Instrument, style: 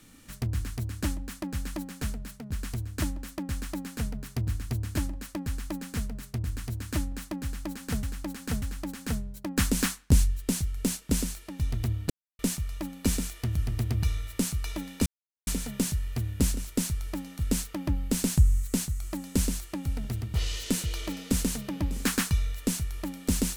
drum kit, latin